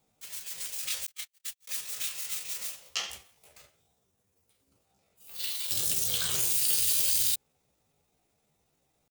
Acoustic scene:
restroom